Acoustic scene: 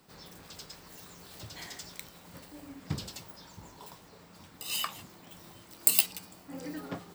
restaurant